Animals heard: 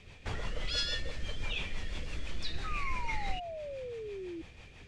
Hawaii Amakihi, Red-billed Leiothrix